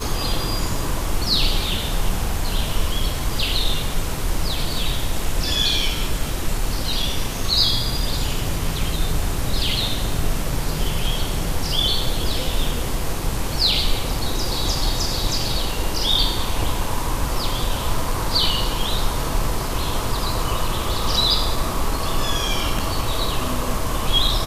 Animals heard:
Black-throated Green Warbler, Blue Jay, Blue-headed Vireo, Ovenbird